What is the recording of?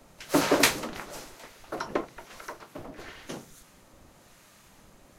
wood hit poc
wood hits hit poc pock bang bois platform